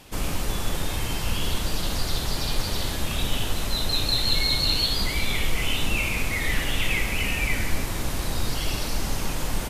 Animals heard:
Black-and-white Warbler, Black-throated Blue Warbler, Ovenbird, Red-eyed Vireo, Rose-breasted Grosbeak, Wood Thrush, Yellow-rumped Warbler